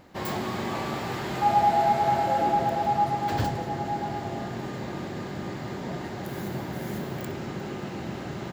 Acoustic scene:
subway